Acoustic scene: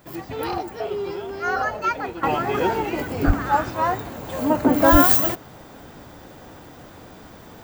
residential area